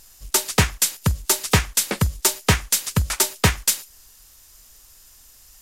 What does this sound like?
Funky House 2 126
A drum loop in the style of funky house at 126 beats per minute.
BPM, house, 126, drum, loop, 126BPM